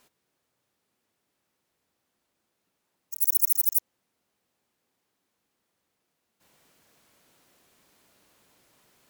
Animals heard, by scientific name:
Sorapagus catalaunicus